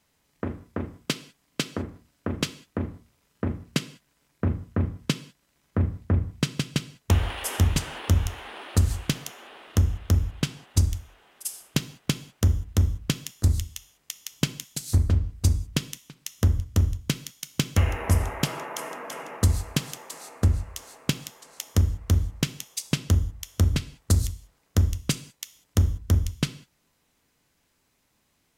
Circuit 11 - Drum 1
Drum Loop
90 BPM
Key of F Minor